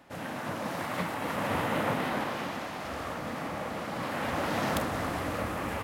Waves and Bubbles recorded on the shore. recorded with Zoom H1.